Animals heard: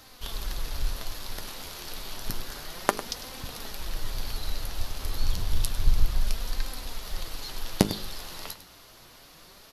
Eurasian Skylark, Hawaii Amakihi